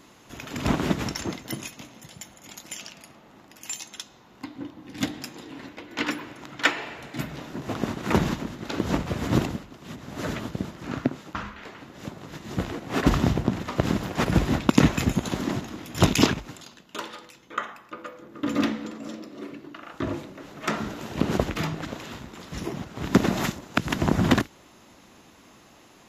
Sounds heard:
door open close, footsteps, keychain